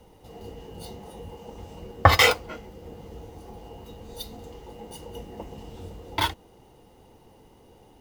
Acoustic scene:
kitchen